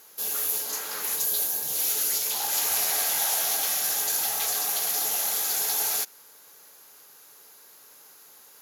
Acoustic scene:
restroom